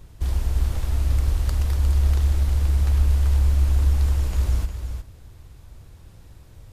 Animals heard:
Black-and-white Warbler